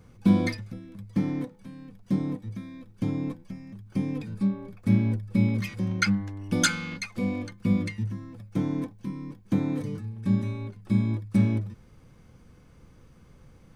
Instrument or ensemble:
acoustic guitar